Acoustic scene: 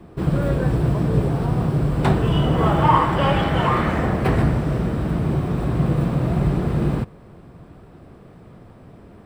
subway